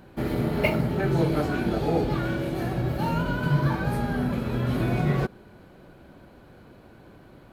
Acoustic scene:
cafe